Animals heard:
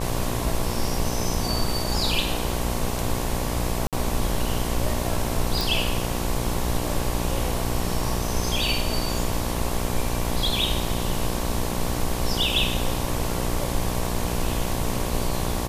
Black-throated Green Warbler, Red-eyed Vireo